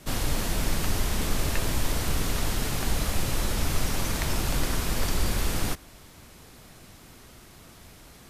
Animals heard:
Brown Creeper